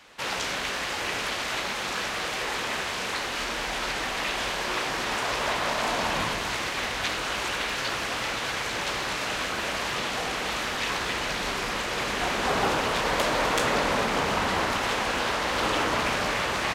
hi-fi szczepin 31082013 under romana dmowskiego bridge
31.08.2013: Sound of water leaking from pipes under Roman Dmowski bridge (Wroclaw in Poland).
marantz pdm661mkII + shure vp88